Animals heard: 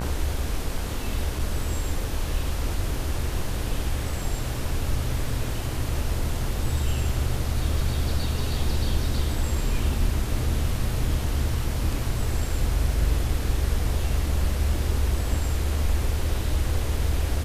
Hermit Thrush, Ovenbird, Red-eyed Vireo